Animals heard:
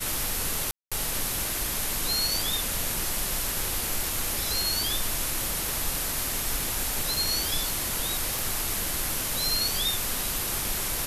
Hawaii Amakihi